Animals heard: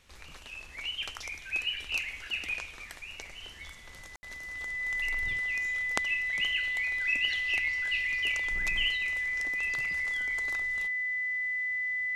Hawaii Amakihi, Red-billed Leiothrix